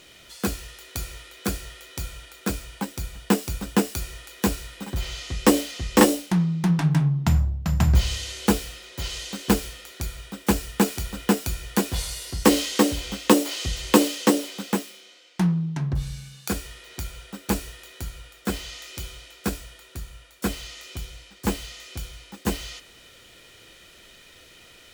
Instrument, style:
drum kit, rock